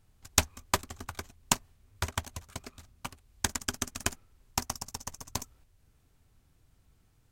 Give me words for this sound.
With exhuberant rage, the keyboard is mashed upon. Recorded in stereo with a Blue Yeti, using a 17 inch lenovo laptop.